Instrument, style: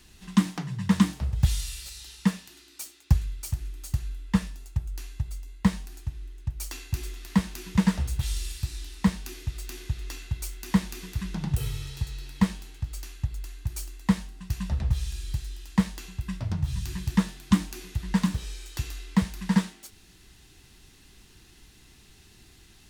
drum kit, pop